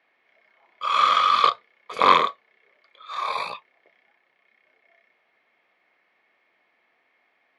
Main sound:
throat clearing